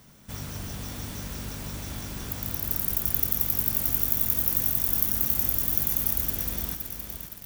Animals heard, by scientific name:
Conocephalus fuscus